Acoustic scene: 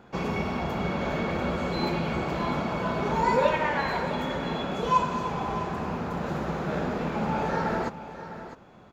subway station